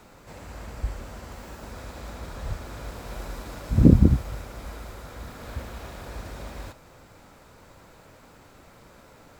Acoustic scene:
street